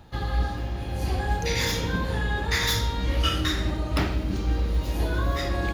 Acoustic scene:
restaurant